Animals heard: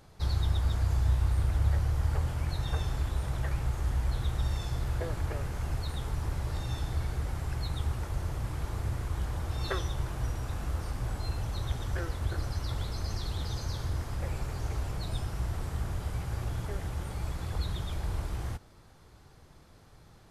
American Goldfinch, Blue Jay, Common Yellowthroat